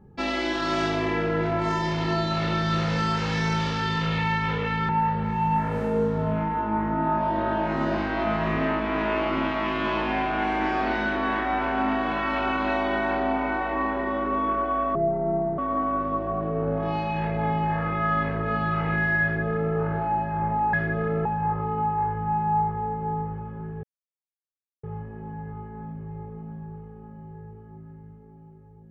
A sound generated in the software synthesizer Aalto, recorded live to disk in Logic and edited in BIAS Peak.
abstract, metallic, ominous, resonant, soundscape, synthesized